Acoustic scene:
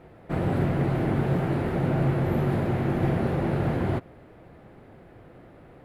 elevator